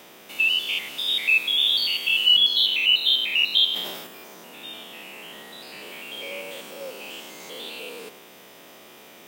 Hungary Meadow Morning Birds
Field Recording. Morning birds and crickets around me in the meadow. Recorded with handheld Tascam DR-40